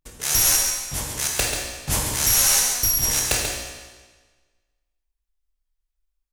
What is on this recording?
HouseHold 125bpm01 LoopCache AbstractPercussion
Abstract Percussion Loop made from field recorded found sounds
Abstract, Percussion